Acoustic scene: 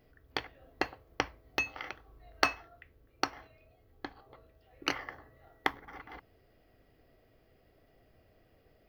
kitchen